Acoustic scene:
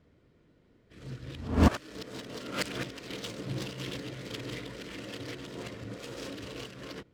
kitchen